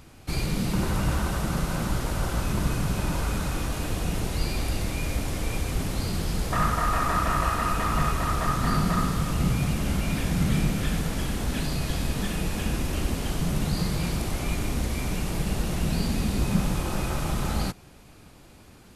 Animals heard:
Yellow-bellied Sapsucker